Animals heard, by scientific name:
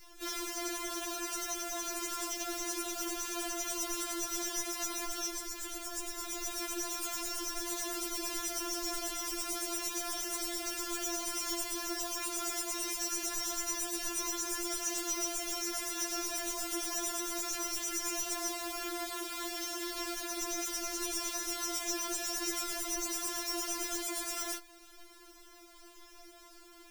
Gryllodes sigillatus